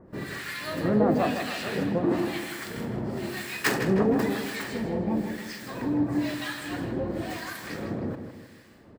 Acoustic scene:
crowded indoor